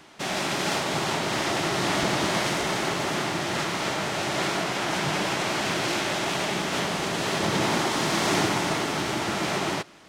Waves, Mediterranean Sea, Rocky Beach, Crushing, Seagulls, Birds, Tourists, Powerful Waves, Rolling Rocks, Splashing, Distance 50m Above Beach, Aphrodites Rock, Cyprus, Zoom F8n, Usi Pro, 19224, 05
Recorded in Cyprus near Aphrodites Beach. The sound of the waves and the crushing waves are so very different because of the rolling rocks. After the waves crushing on the shore it creates a fantastic sound above the stones. Like a nice rolling.
beach, birds, coast, cyprus, field-recording, grinding, nature, ocean, rocks, rolling, sand, sea, seagulls, seaside, shore, stones, water, wave, waves